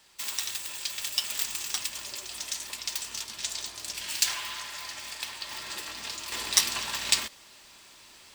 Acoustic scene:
kitchen